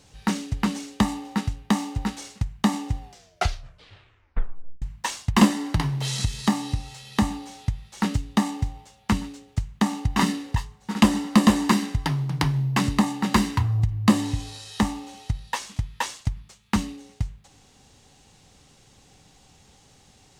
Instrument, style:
drum kit, reggae